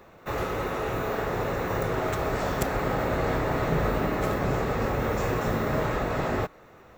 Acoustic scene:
elevator